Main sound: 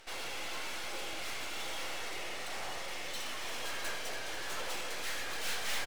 train